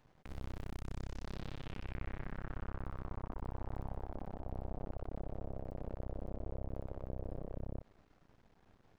Mopho Dave Smith Instruments Basic Wave Sample - MOPHO C1